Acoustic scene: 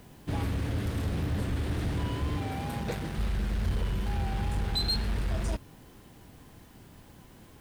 bus